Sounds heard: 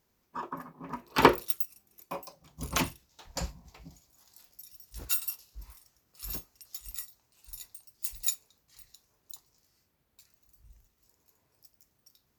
door open close, keychain